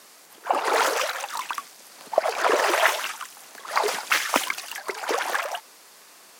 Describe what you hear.
wading a shallow pond / vadeando una laguna poco profunda
field-recording, nature, pond, water